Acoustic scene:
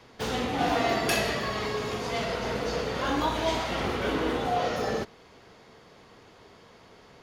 restaurant